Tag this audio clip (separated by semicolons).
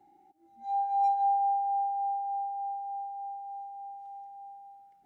rim; wineglass; finger